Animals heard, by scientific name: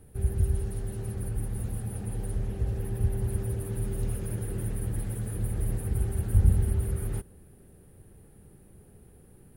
Tettigonia viridissima